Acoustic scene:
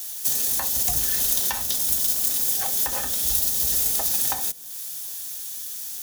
kitchen